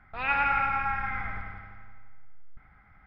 A simple short cry I use as death cry for